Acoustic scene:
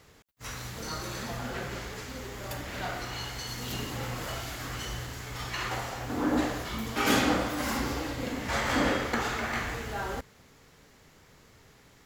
restaurant